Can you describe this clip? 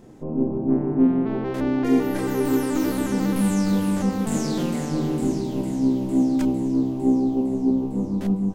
Lost Moon's -=- Cosmic Forest
A loww-gravity piece of relaxing work from a while back..